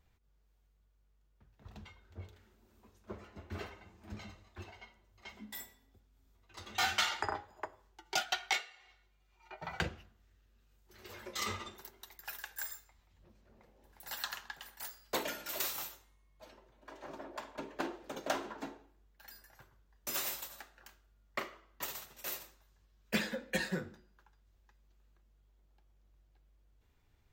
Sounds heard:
cutlery dishes